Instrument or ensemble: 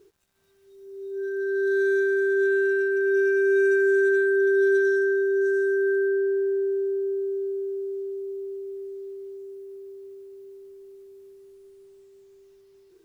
vibraphone